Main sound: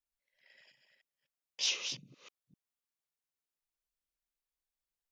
sneeze